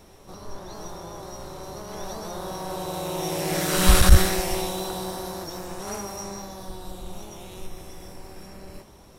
UAS Drone Pass 02
Recording of a drone flying by. Recorded with a Tascam DR-40
DJI, drone, field-recording, fly-by, Phantom-4-Pro, UAS